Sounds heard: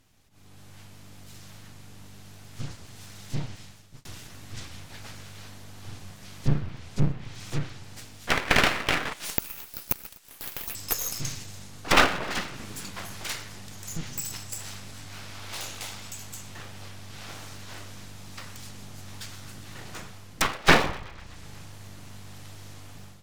door open close, footsteps, keychain